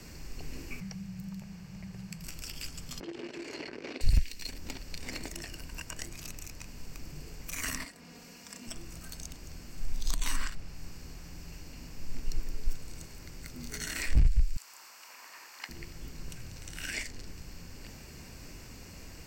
crunching on cereal.
chewing, chips, crunch, crunching, eating